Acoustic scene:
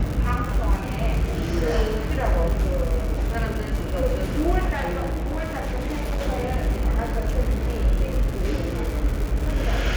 subway station